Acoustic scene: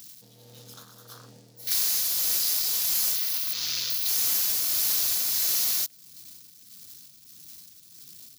restroom